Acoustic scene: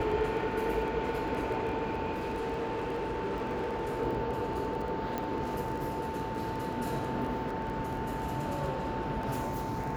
subway station